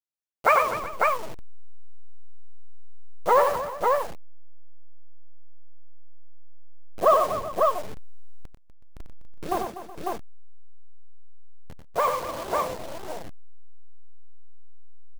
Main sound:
dog bark